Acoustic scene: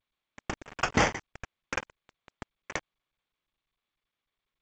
kitchen